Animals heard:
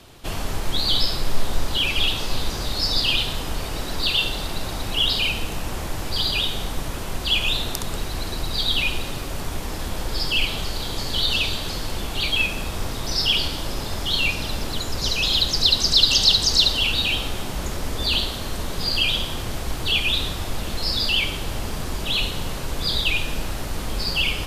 Dark-eyed Junco, Ovenbird, Red-eyed Vireo